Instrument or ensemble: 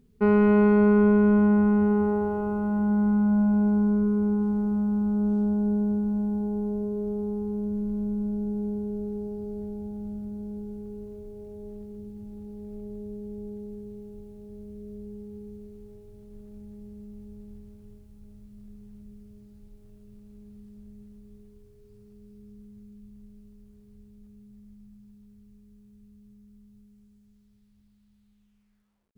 grand piano